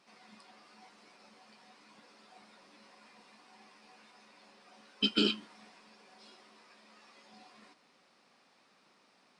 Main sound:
throat clearing